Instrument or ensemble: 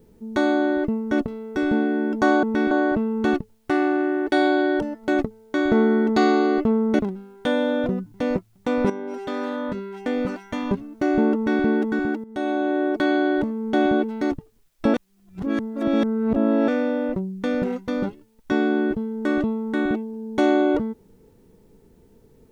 acoustic guitar